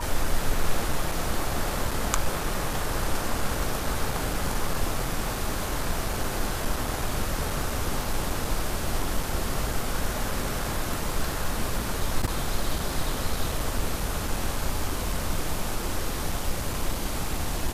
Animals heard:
Ovenbird